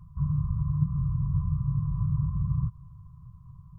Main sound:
slide rail